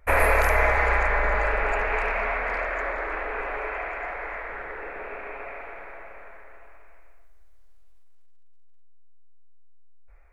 Alien Icewind 5
Tweaked percussion and cymbal sounds combined with synths and effects.
Ambience, Sound, Noise, Effect, Gas, Machine, Deep, Wind, Alien, SFX, Air, Artificial